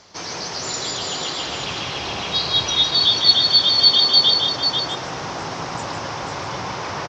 180510-bird Sokolec
10.05.2018: around 11.00 a.m. Field recording made in the meadow located in front of the European House of Youth Meetings in Sokolec (Lower Silesia, Poland). Sunny but windy weather, some road noises. No processing, recorder zoom h4n with internal mics.